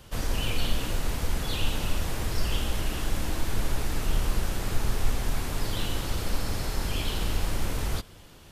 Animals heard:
Pine Warbler, Red-eyed Vireo